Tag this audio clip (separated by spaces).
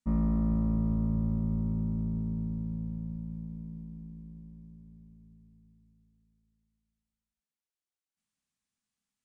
Ableton-Bass Ableton-Loop Bass Bass-Groove Bass-Loop Bass-Recording Bass-Sample Bass-Samples Beat Compressor Drums Fender-Jazz-Bass Fender-PBass Funk Funk-Bass Funky-Bass-Loop Groove Hip-Hop Jazz-Bass Logic-Loop Loop-Bass New-Bass Soul Synth Synth-Bass Synth-Loop